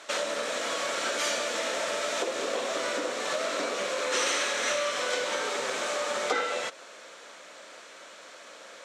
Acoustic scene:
restaurant